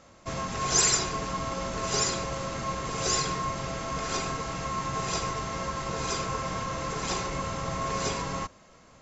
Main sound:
slide rail